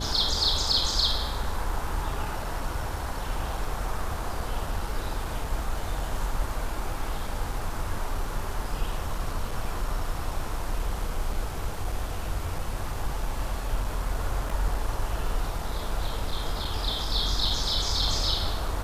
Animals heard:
Ovenbird, Red-eyed Vireo